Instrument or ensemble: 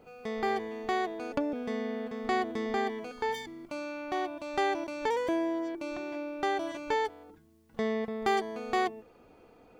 acoustic guitar